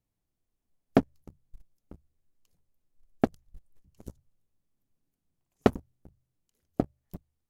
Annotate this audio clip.
Rock-rocking 090714
Recording of a stone rocking on top of another. Tascam DR-100.
field-recording, percussive, rock, rocking, stones